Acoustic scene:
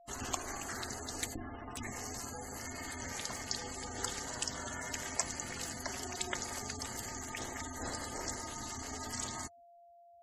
restroom